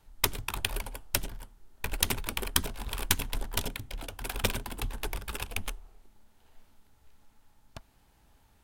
My typing on a keyboard. The TASCAM DR-05 is lying on the table in front of the SPACE BAR.